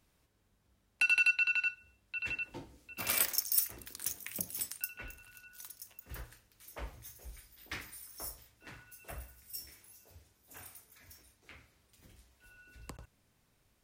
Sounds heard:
footsteps, keychain, phone ringing